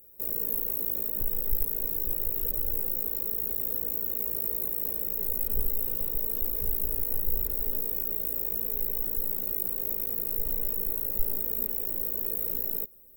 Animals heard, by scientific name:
Roeseliana roeselii